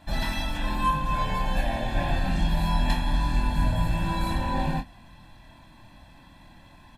Westminster - Busker in station
london, department, ambiance, field-recording, ambience, store, binaural